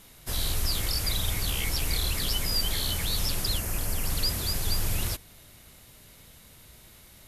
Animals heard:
Eurasian Skylark